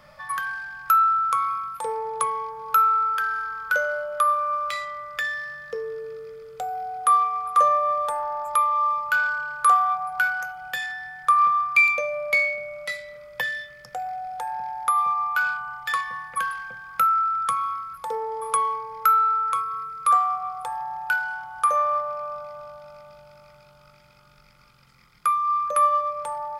Ben Shewmaker - Music Box
Recording of a music box I own.
music, mechanical